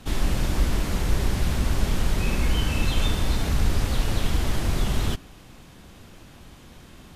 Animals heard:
Swainson's Thrush, Unknown